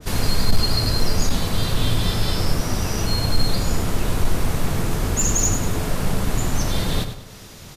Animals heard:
Black-capped Chickadee, Black-throated Green Warbler, Yellow-rumped Warbler